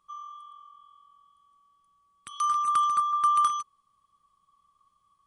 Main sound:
bell